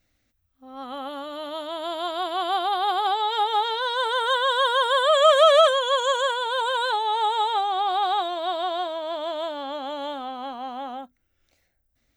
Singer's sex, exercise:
female, scales